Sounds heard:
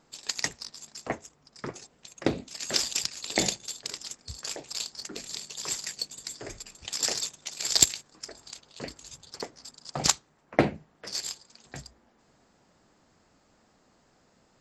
footsteps, keychain